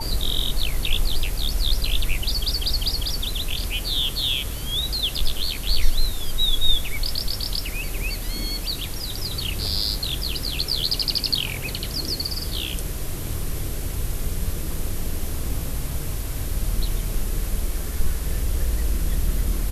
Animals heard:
Eurasian Skylark